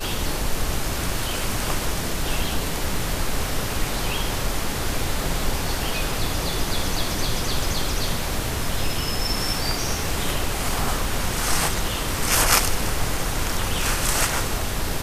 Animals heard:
Black-throated Green Warbler, Ovenbird, Red-eyed Vireo